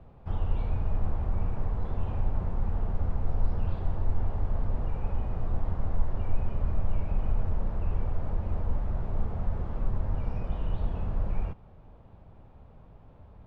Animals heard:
American Robin, Red-eyed Vireo